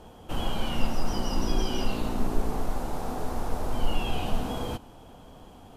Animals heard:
Blue Jay, Yellow-rumped Warbler